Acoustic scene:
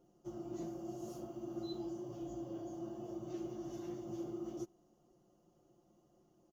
bus